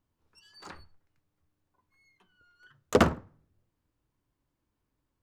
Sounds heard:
squeak